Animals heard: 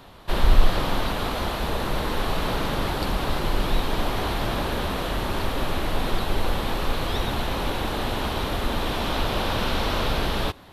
Hawaii Amakihi